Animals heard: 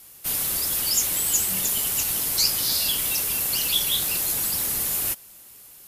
African Paradise-Flycatcher, Speckled Mousebird